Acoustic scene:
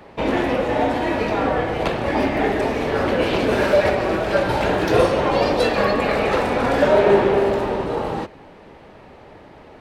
crowded indoor